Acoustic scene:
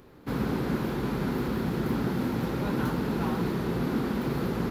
subway